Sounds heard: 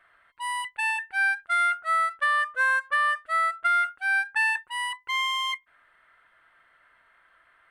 harmonica, musical instrument, music